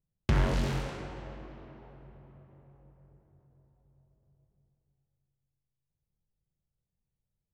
Made with processing and playing around with a rachet, works quite well in reverse.